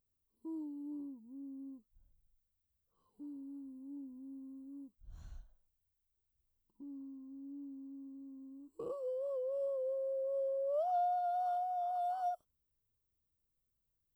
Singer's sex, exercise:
female, long tones